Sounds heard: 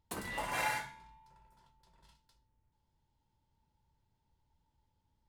dishes and pots and pans, domestic sounds and home sounds